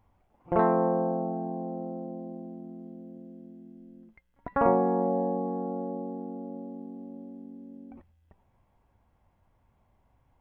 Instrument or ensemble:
electric guitar